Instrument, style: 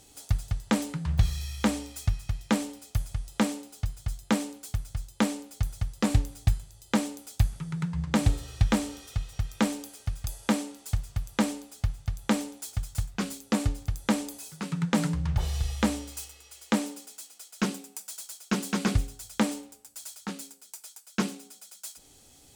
drum kit, rock